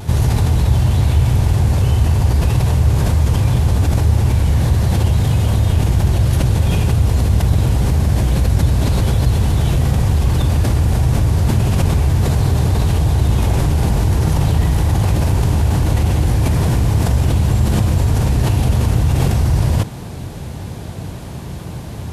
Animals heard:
Red-eyed Vireo, Veery